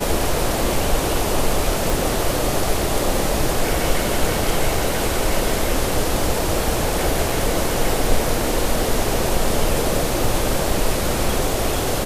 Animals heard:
Black-headed Grosbeak, Steller's Jay